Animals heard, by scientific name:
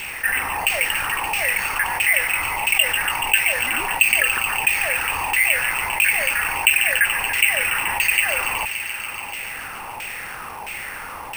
Leptodactylus latrans, Physalaemus cuvieri